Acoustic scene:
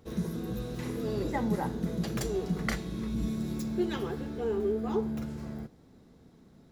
restaurant